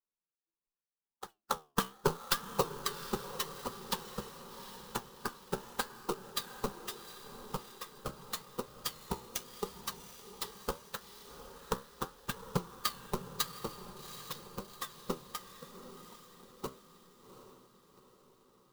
Hammer taps metal 1
Tapping metal component with a hammer
Factory, Metalwork, Industrial, field-recording, Metal